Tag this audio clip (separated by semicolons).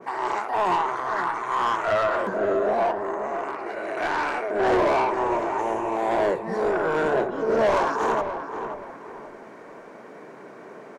alien; attack; bioshock; crazy; creepy; criminal; fear; horror; left4dead; monster; mutant; mutated; mutation; scary; sci-fi; screaming; terror; thrill; zombie